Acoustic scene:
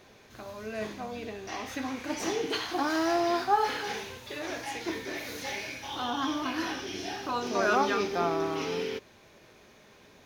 restaurant